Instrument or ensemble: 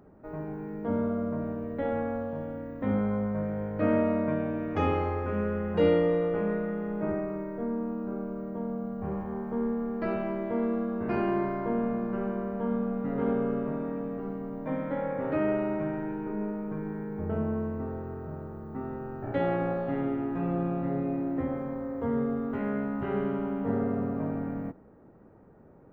solo piano